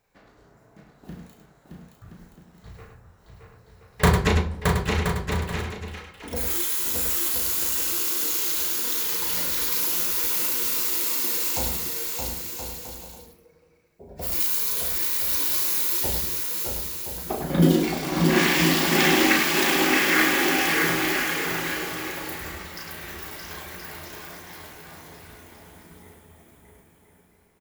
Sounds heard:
door open close, footsteps, running water, toilet flushing